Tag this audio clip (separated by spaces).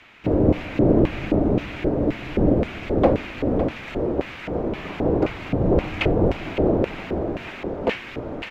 lightning weather thunderstorm storm rainstorm